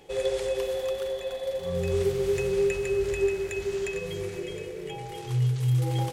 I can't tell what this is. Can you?
Jungle relax
I made the score in Maestro.
Spitfire LAB
SFX conversion Edited: Adobe + FXs + Mastered